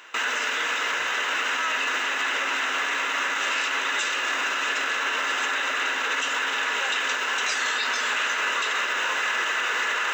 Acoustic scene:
bus